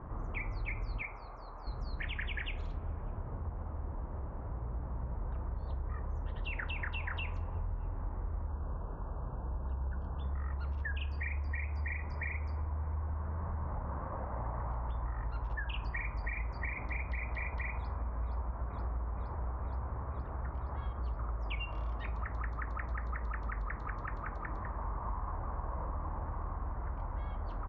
Nightingale - Nachtigall
Sound of a nightingale, recorded with an iPhone Xs via voice recording app and losless quality setting.
forest, field-recording, birdsong, nature, nightingale